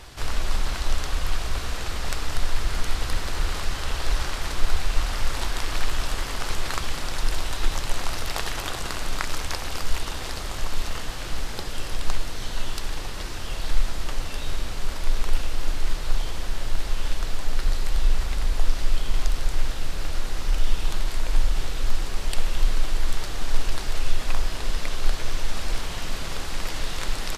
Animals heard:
Red-eyed Vireo